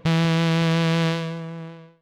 This sample is part of the "Basic saw wave 6" sample pack. It is a
multisample to import into your favorite sampler. It is a basic saw
waveform.There is a little low pass filtering on the sound. A little
delay makes the sound full. The highest pitches show some strange
aliasing pitch bending effects. In the sample pack there are 16 samples
evenly spread across 5 octaves (C1 till C6). The note in the sample
name (C, E or G#) does indicate the pitch of the sound. The sound was
created with a Theremin emulation ensemble from the user library of Reaktor. After that normalizing and fades were applied within Cubase SX.